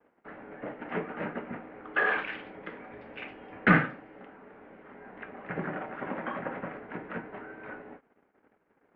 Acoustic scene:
restroom